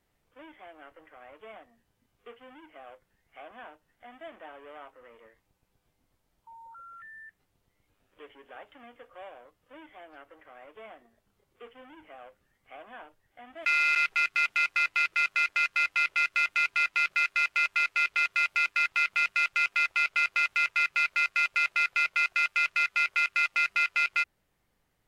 Land line phone sequence starting with dial tone then the infamous "if you'd like to make a call..." followed by the dreaded EENEENEENEENEENEENEEE sound. Recorded with old phone suction cup recorder thing.
dial-tone, land-line, off-the-hook, telephone, us